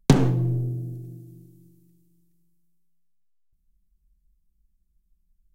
SRBD RTOM1 001
Drum kit tom-toms sampled and processed. Source was captured with Audio Technica ATM250 through Millennia Media HV-3D preamp and Drawmer compression. These SRBD toms are heavily squashed and mixed with samples to give more harmonic movement to the sound.
drum, drums, kit, real, sample, tom, toms